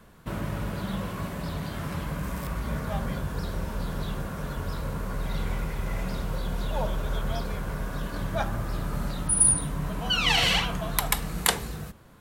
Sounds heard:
door open close, window open close